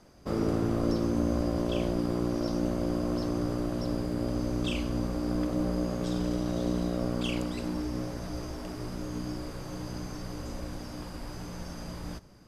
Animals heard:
Boat-billed Flycatcher